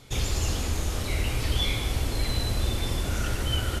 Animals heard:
American Crow, Black-capped Chickadee, Chestnut-sided Warbler, Gray Catbird